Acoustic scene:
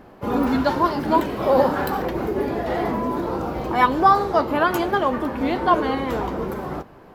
restaurant